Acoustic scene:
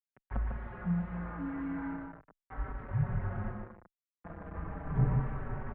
elevator